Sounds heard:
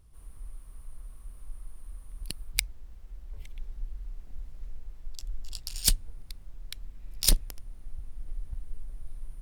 fire